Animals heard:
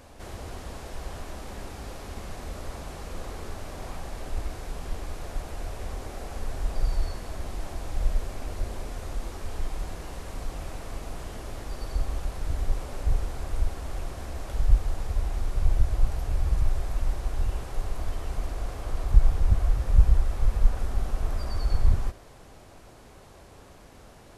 Red-winged Blackbird